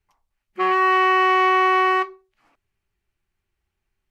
Sax Baritone - F#3
Part of the Good-sounds dataset of monophonic instrumental sounds.
instrument::sax_baritone
note::F#
octave::3
midi note::42
good-sounds-id::5269
baritone, Fsharp3, good-sounds, multisample, neumann-U87, sax, single-note